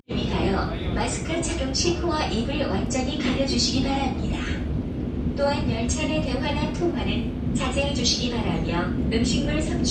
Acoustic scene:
subway